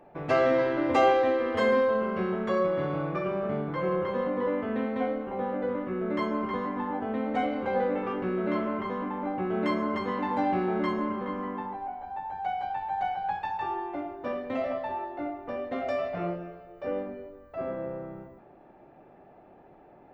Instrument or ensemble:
solo piano